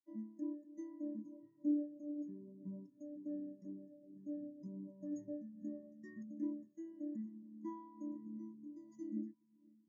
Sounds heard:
guitar, plucked string instrument, musical instrument, music